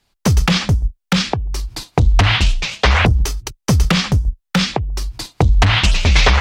140 dubstep loop 5
Genre: Dubstep
Tempo: 140 BPM
Made in reason
Enjoy!
140, bpm, drum, dubstep, hihat, kick, loop, snare